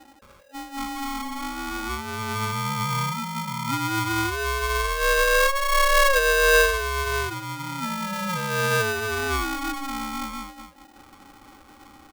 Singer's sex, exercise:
male, scales